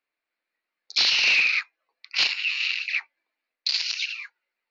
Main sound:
sigh